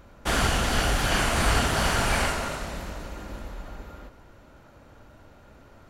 highspeed train passing
A track for all you trainspotters! An ICE fasttrain passing Montabaur / Germany station with quiete a speed.
Makes a pretty spooky sound, as the train seems to come out of nowhere, especially as the tunnel exit wasn´t far from the place, where the recording was done.
Sony PCM-M10 recorder.